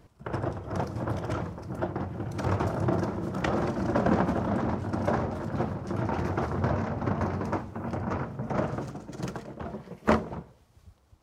Recycle Bin Roll Stop Plastic Wheel Cement 3
cement, roll